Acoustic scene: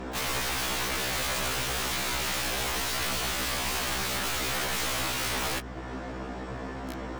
cafe